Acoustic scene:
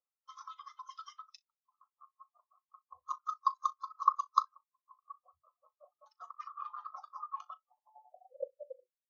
restroom